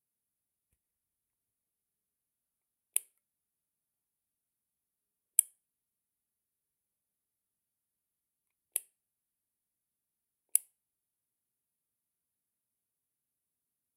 Recording of plastic light switch being flicked on and off.
push, switch, electrical, lamp, flip, switches, switching, plastic, light, off, electricity, light-switch, click, button, toggle, flick